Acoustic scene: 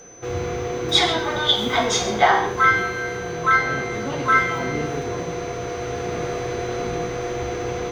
subway